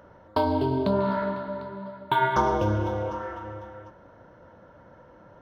I'm floating away .
Short and sweet loopable synth riff. Just one of my randoms, enjoy.
I'm putting this in a pack called Random Music Shorts, (short 16 or 32 bar riffs and music loops) which I will be adding to every week.
music, short, relaxing, tear, synth, riff, drop, clouds, game, water, loop, soothing, ambient, sweet